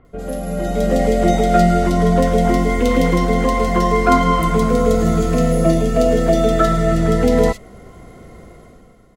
Backround Soundtrack
ambience, sentimental, zimmer, atmosphere, background-sound, hans, background, atmos, license, ambient, ambiance, music, atmo, misterbates, soundscape, calm, free